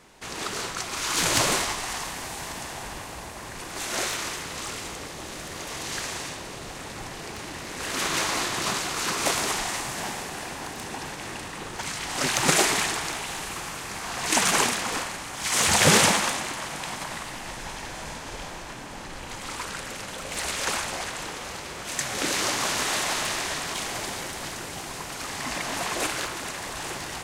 2. waves, close recording, beach, portugal
A very close recording of waves coming to the beach. I did it to get more details on the small differenc sounds waves are producing.
portugal, water, shore, sea, beach